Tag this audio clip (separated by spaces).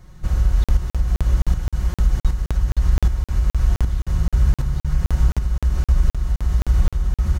binaural electricity field-recording power-lines